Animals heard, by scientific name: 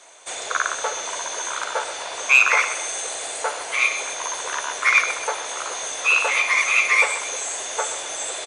Boana albomarginata, Boana faber, Phyllomedusa distincta